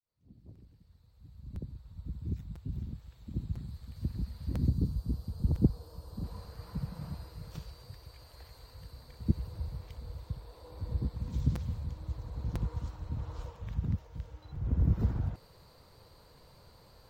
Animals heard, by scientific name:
Neocicada hieroglyphica